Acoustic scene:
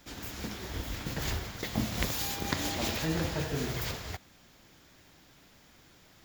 elevator